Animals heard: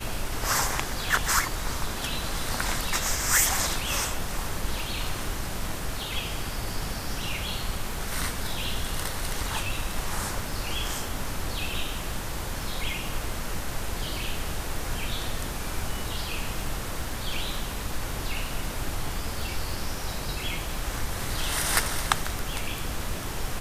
Black-throated Blue Warbler, Red-eyed Vireo